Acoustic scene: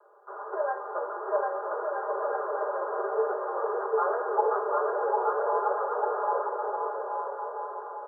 bus